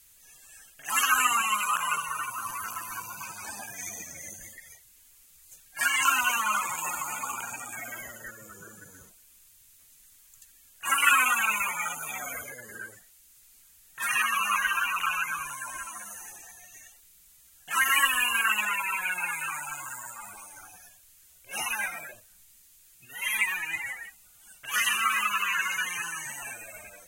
vampire male
angry, vampire